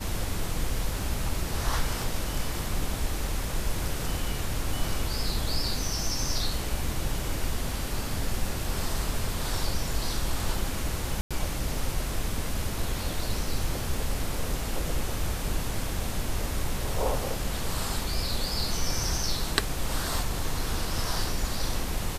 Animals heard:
Blue Jay, Magnolia Warbler, Northern Parula